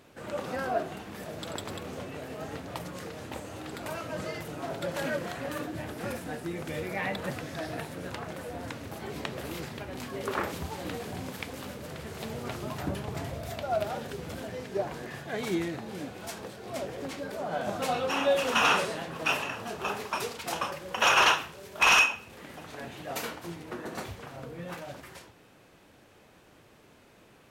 Souks Marrakesch 2
Atmosphere walking through she "Souks", the biggest market on the african kontinent.
Marokko, north, africa, Marrakech